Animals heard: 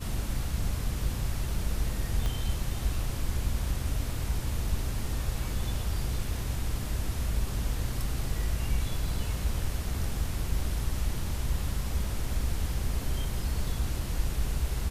Hermit Thrush